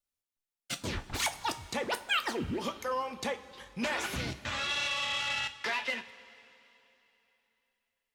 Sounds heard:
scratching (performance technique), singing, human voice, musical instrument, music